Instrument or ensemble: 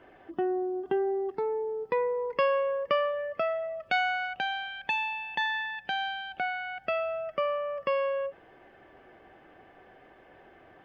electric guitar